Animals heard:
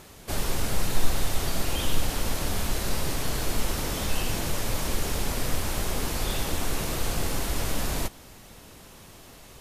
Red-eyed Vireo